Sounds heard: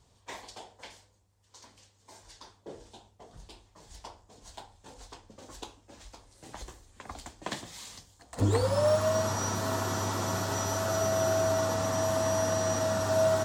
footsteps, vacuum cleaner